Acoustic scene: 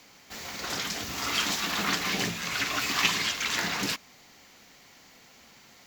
kitchen